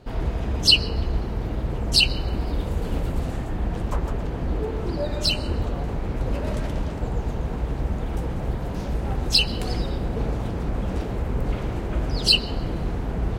ambience - narrow street from above - ORTF wide cardioids AKG414
ORTF, recording, 414, field